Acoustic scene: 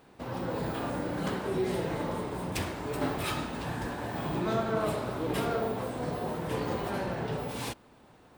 crowded indoor